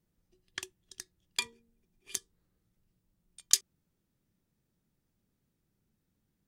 Breaking a pop tab off the top of a soda can.